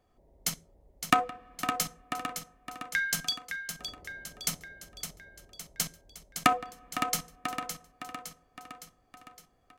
Ambient Groove 014
Produced for ambient music and world beats. Perfect for a foundation beat.